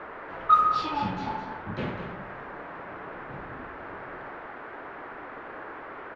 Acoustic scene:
elevator